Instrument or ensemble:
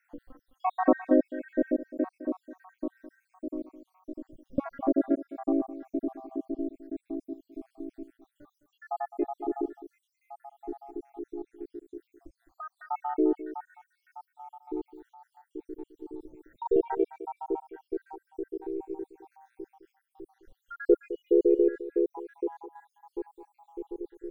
electric guitar